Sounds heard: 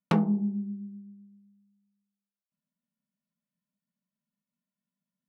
snare drum, drum, percussion, musical instrument, music